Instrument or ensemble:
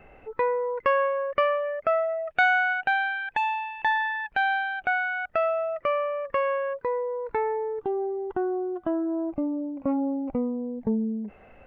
electric guitar